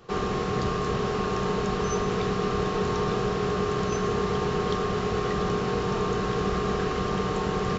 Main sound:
pump